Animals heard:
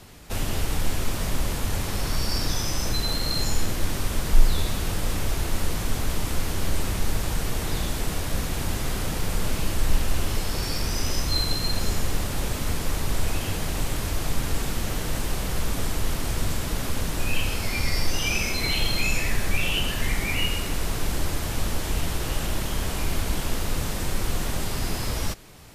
Black-throated Green Warbler, Rose-breasted Grosbeak